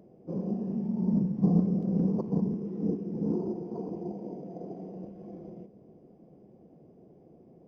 Ambiance-Eerie Wind-001
This was some creepy wind sound I made by pitching down the sound of a utensil being dragged across a counter top, then EQ'ed and added reverb. Some addition laying was also used.
It should work well for a subtle background sound for an eerie scene or alien landscape.